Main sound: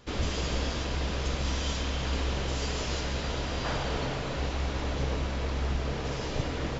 fan